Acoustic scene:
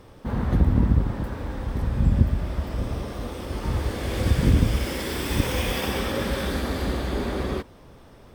street